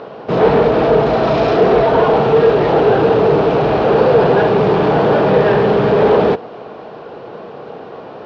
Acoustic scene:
subway